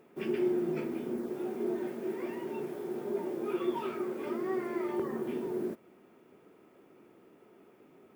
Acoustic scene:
park